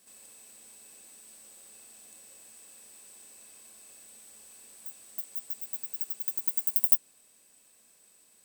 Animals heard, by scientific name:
Isophya rectipennis